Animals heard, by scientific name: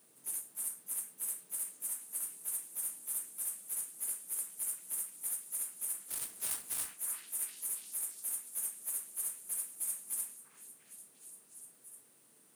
Liara magna